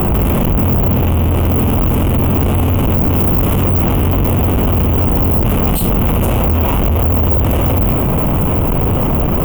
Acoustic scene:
bus